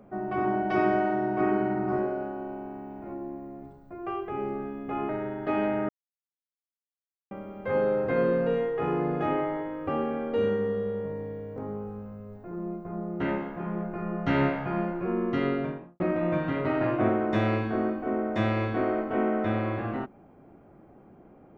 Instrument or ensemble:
solo piano